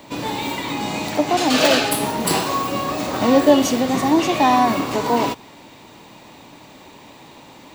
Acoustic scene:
cafe